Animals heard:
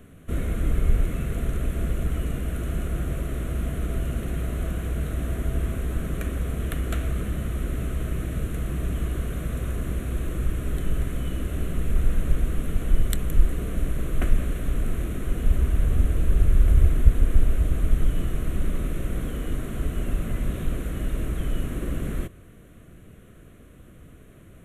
Red-winged Blackbird